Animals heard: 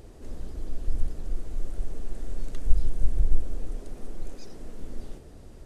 Hawaii Amakihi